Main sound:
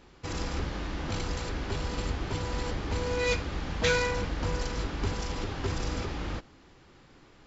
slide rail